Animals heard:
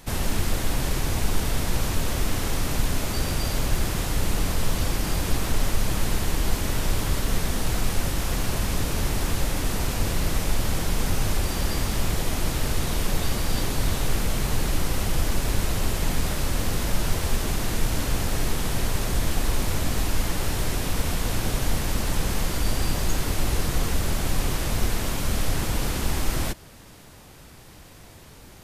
Black-throated Green Warbler